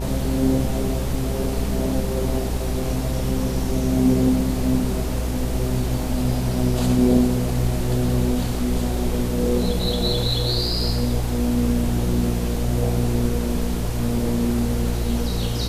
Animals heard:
Black-throated Blue Warbler, Ovenbird